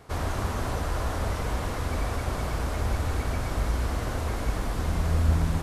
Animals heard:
Great Crested Flycatcher